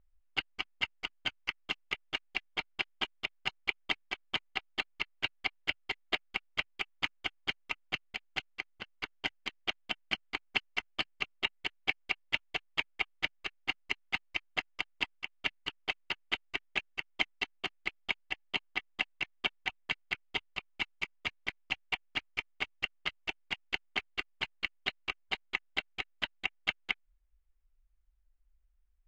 Ticking Timer
If you enjoyed the sound, please STAR, COMMENT, SPREAD THE WORD!🗣 It really helps!